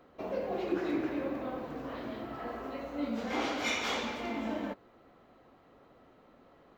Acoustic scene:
crowded indoor